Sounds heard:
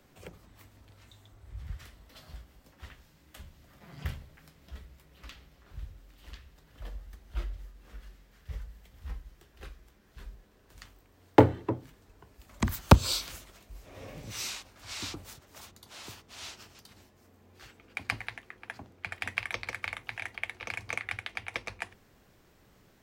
cutlery dishes, footsteps, keyboard typing